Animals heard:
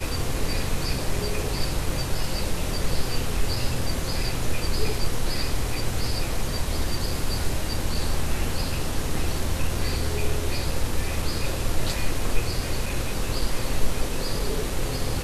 Andean Motmot